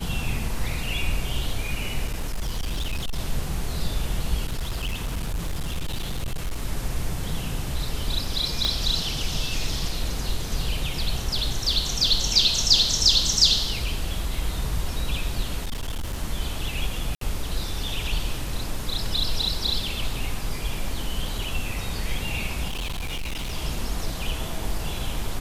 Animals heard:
Chestnut-sided Warbler, Eastern Wood pewee, Mourning Warbler, Ovenbird, Red-eyed Vireo, Rose-breasted Grosbeak